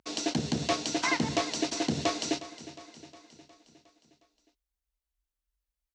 13 ca amen
amen drums processed with a vocal hit
amen, beat, break, breakbeat, drums, jungle